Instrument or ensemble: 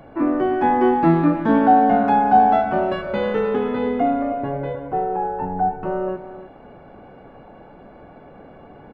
solo piano